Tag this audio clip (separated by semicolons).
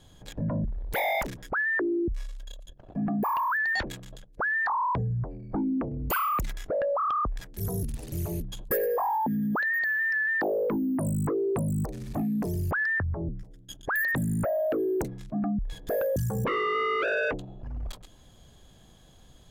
FM; Synthetic; Synth; doepfer; Noise; Bell; Synthetizer; west-coast-synthesis; Burst; noodle; modular